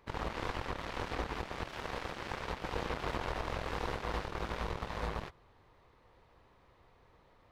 Field recording of a train ride in the western outskirts of Paris. I wanted to capture what passengers actually hear when they take that train.
bombardier, field-recording, France, TER, train, train-ride